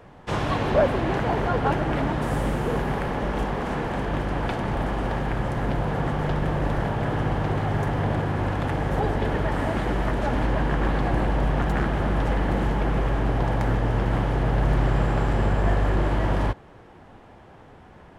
2 08 Kings Cross platform
The noisy ambience of Kings Cross sation London February 2008. The 7.55 Doncaster train has arrived and other trains wait to leave. Loud metallic noises are the sound of the covers being taken off the water fillers as the trains are resupplied.